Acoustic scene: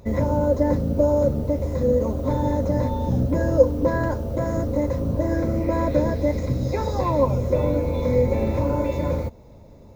car